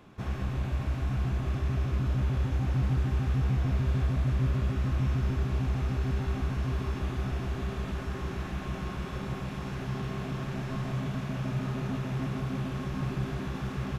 Airship Drone
I've mixed and edited a few sounds of wind from this website, as well as some of my own creation, to simulate the sound of an airship in flight.
Referenced tracks include:
Anton- Wind1
Glaneur-de-Sons_Vent-Wind-1
InspectorJ- Wind-Synthesized-A
Hope this is helpful for whatever you use it in!
atmosphere, engine, ambience, noise, white, wind, drone, sci-fi, flying, air